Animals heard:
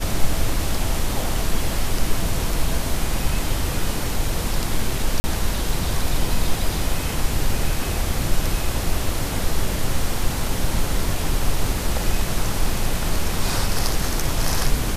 Ovenbird, Red-breasted Nuthatch